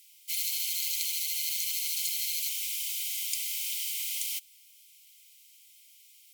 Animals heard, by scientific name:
Poecilimon ebneri